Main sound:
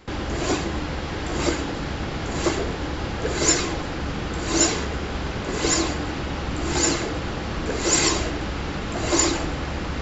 slide rail